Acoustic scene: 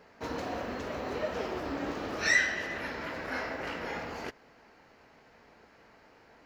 crowded indoor